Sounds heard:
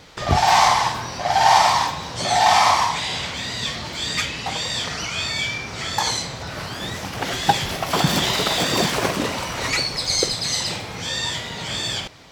bird, wild animals, animal